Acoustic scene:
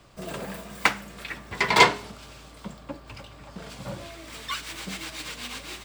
kitchen